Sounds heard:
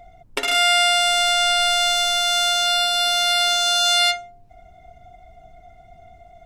bowed string instrument, musical instrument, music